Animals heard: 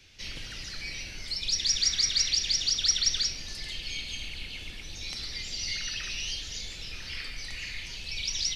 Hawaii Amakihi, Iiwi, Omao